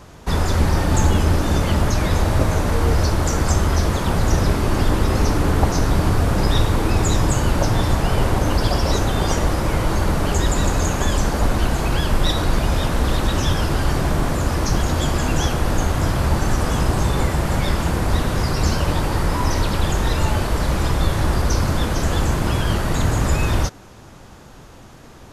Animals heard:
Great Kiskadee, Rufous-capped Warbler